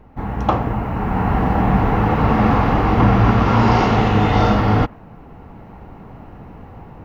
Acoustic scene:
residential area